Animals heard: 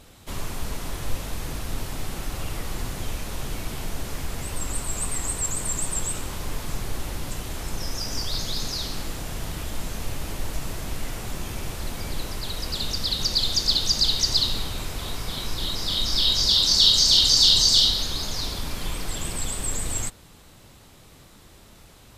Black-and-white Warbler, Chestnut-sided Warbler, Ovenbird